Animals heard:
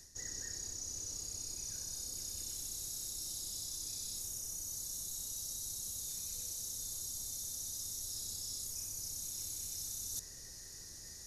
Black-faced Antthrush, Buff-breasted Wren, Buff-throated Woodcreeper, Striped Woodcreeper